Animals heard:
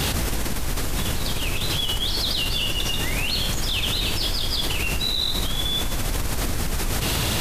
Purple Finch